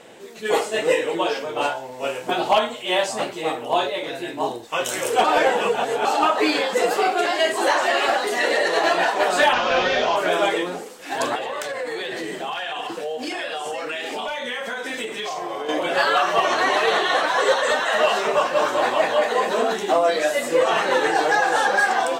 Recording from a phase of a birthday party where no one listen, only talking..